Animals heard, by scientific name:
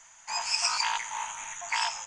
Dendropsophus minutus, Physalaemus albonotatus, Physalaemus nattereri, Pithecopus azureus, Scinax fuscovarius